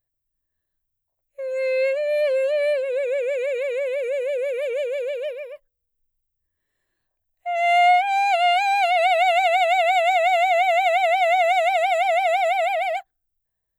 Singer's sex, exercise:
female, long tones